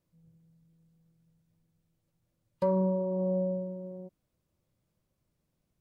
Psaltery Sounds
This is a mono recording of a Psaltery. This was recorded as-found with no tuning or cleaning done to the instrument. It is a series of single tones followed by two note chords. Dissonant and full of texture.
long-release, strings, pasltery, classical, chords, medieval, instrument